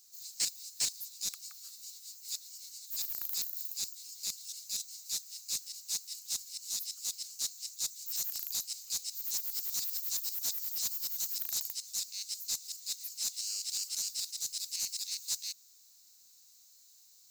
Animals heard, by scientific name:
Platycleis affinis